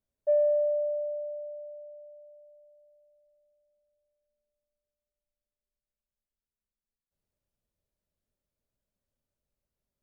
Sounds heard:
mallet percussion, percussion, musical instrument, music